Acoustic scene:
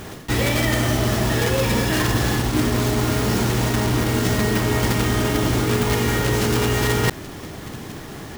cafe